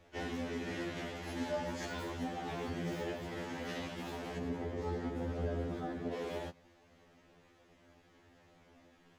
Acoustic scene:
crowded indoor